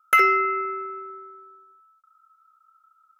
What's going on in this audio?
clean do chord
eliasheunincks musicbox-samplepack, i just cleaned it. sounds less organic now.